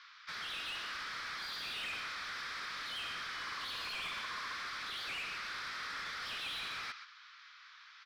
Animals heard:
Downy Woodpecker, Red-eyed Vireo